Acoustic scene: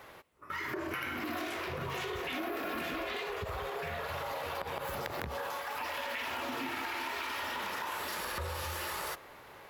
restroom